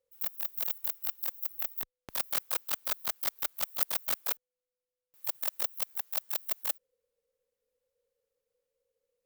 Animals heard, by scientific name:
Rhacocleis baccettii